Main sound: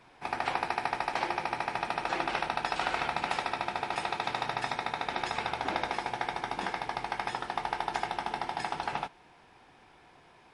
jackhammer